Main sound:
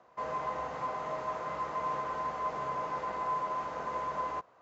fan